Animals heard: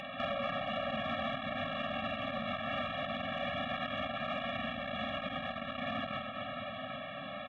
American Crow, Black-throated Green Warbler